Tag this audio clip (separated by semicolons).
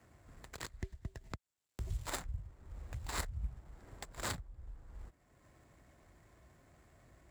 Pen; Plastic; Rock; Scraping